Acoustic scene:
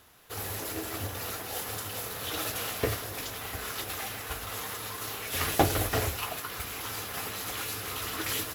kitchen